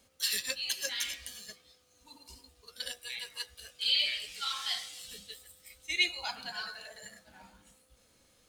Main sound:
laughter